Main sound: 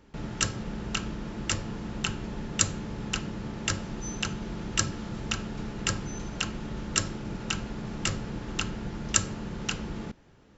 valve